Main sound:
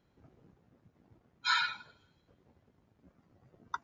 sigh